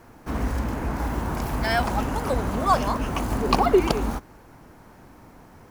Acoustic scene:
street